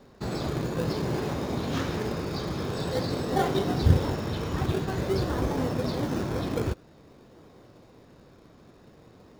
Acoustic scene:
residential area